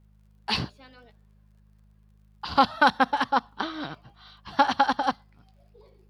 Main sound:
laughter